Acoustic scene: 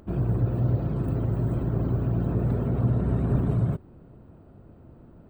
car